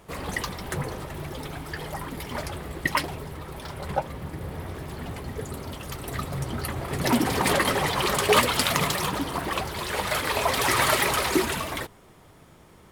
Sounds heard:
waves and surf, ocean, water